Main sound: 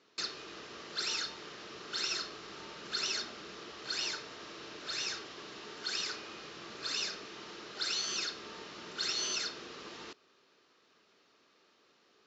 slide rail